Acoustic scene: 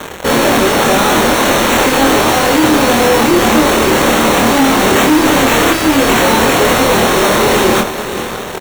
crowded indoor